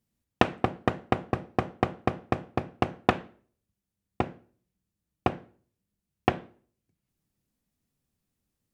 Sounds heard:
knock, door, wood, domestic sounds and home sounds